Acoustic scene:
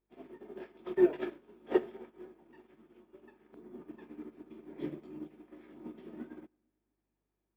park